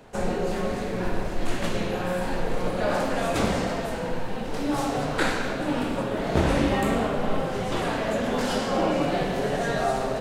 Interior ambience UPF library Poblenou Campus
interior, library, Poblenou, Campus